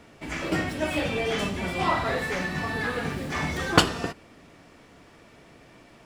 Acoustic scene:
restaurant